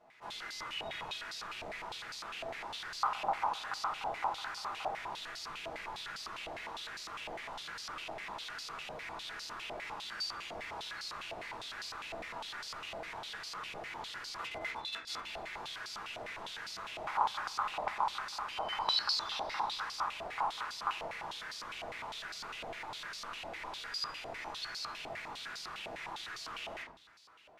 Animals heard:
Chestnut-sided Warbler, Hermit Thrush, Yellow-bellied Sapsucker